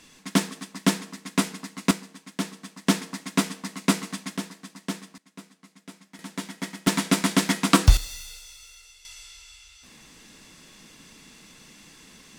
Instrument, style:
drum kit, jazz